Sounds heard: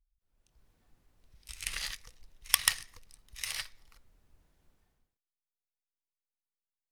chewing and mastication